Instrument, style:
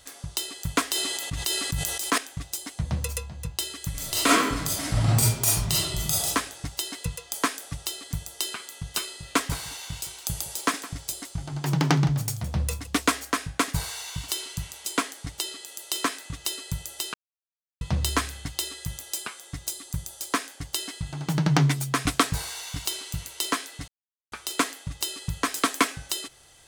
drum kit, latin